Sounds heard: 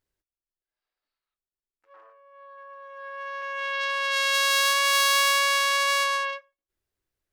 trumpet, brass instrument, musical instrument, music